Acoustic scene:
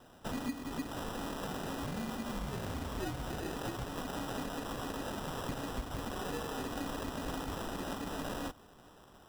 park